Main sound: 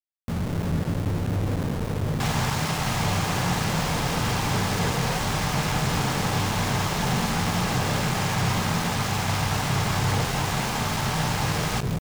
drums